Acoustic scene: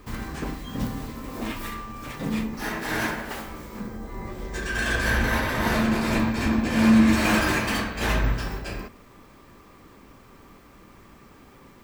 elevator